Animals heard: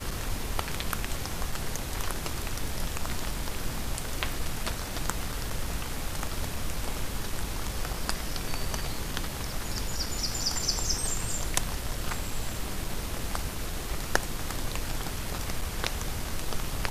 Black-throated Green Warbler, Blackburnian Warbler, Golden-crowned Kinglet